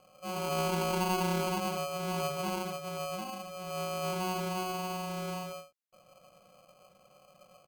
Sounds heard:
trumpet, brass instrument, musical instrument, music